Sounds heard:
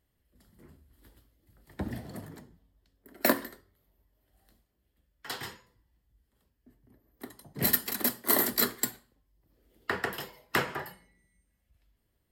cutlery dishes, footsteps, wardrobe drawer open close